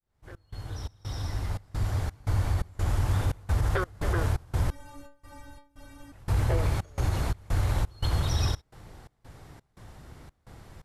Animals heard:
American Robin, Eastern Towhee